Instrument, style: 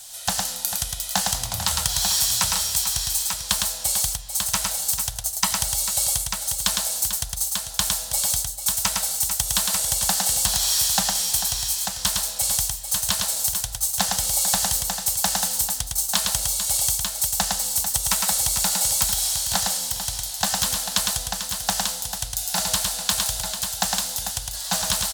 drum kit, rock